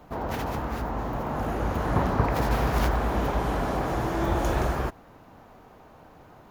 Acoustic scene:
street